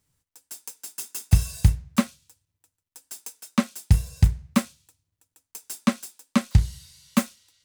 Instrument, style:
drum kit, hiphop